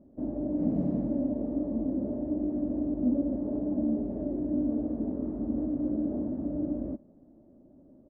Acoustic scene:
subway station